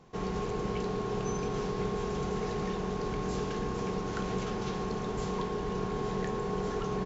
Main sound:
pump